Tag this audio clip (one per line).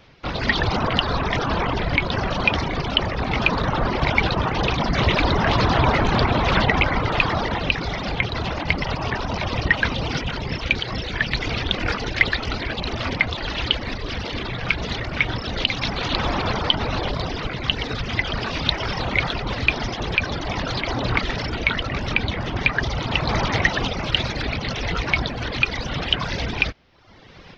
dungeon
cavern
cave
Halloween
bats
scary